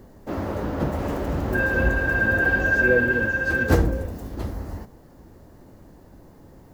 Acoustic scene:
subway